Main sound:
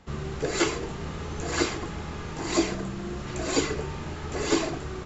slide rail